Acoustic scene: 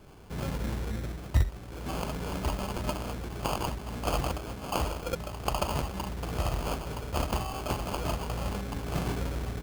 cafe